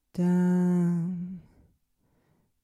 Female Vocal SIngle Note F
Single notes sung and recorded by me. Tried to name the pitch so you could organize it better
female, sing